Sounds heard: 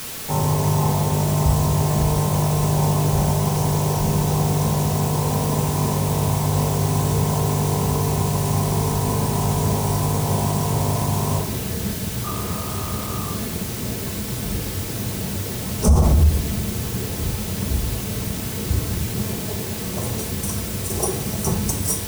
bell ringing, coffee machine, door open close, footsteps, keychain, microwave